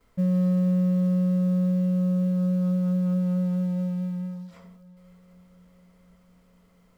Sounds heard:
wind instrument and woodwind instrument, musical instrument, music